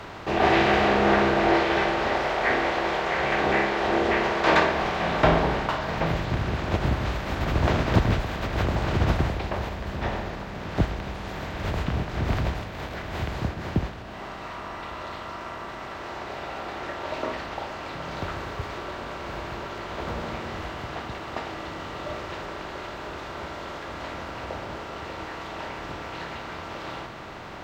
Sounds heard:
door open close, light switch, running water, toilet flushing